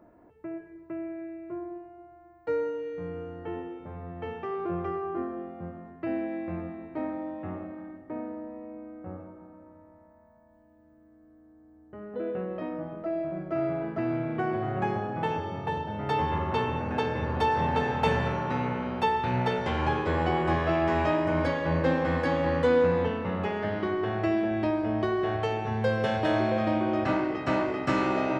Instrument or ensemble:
solo piano